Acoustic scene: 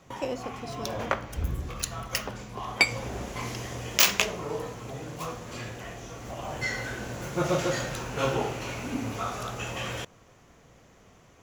restaurant